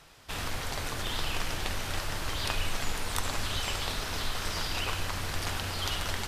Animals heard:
Blackburnian Warbler, Ovenbird, Red-eyed Vireo